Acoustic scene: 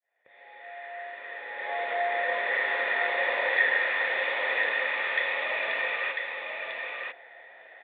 subway station